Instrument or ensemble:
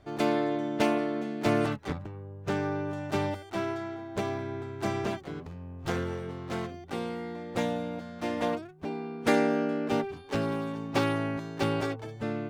acoustic guitar